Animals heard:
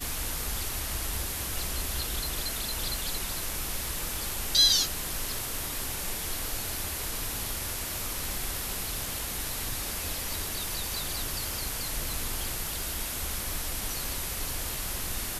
Hawaii Amakihi